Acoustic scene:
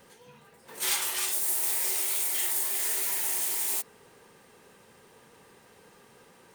restroom